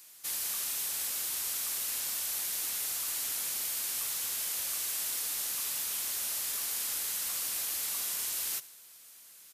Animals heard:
Eastern Chipmunk